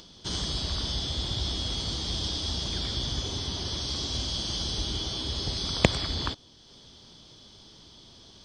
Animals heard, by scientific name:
Psaltoda plaga